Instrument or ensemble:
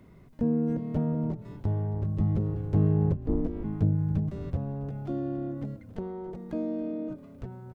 acoustic guitar